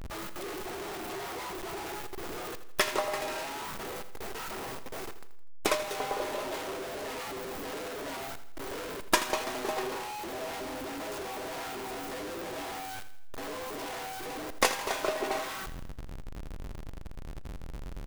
Tin Can 01
A compilation of recordings of a large tin can being handled in a variety of ways.
drop, tin, throw, crush, can